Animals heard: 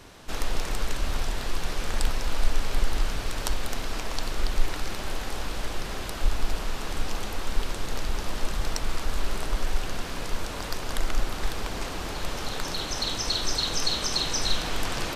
Ovenbird